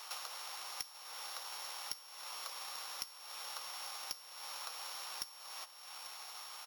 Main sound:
valve